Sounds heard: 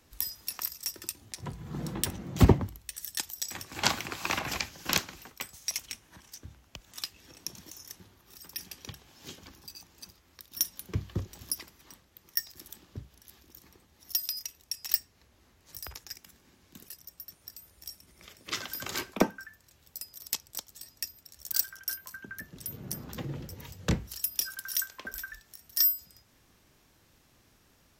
footsteps, keychain, phone ringing, wardrobe drawer open close